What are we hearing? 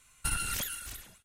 STAB 088 mastered 16 bit
Electronic percussion created with Metaphysical Function from Native Instruments within Cubase SX. Mastering done within Wavelab using Elemental Audio and TC plugins. A weird spacy short electronic effect with a lot of high frequency content for synthetic soundsculpturing.
electronic, percussion, stab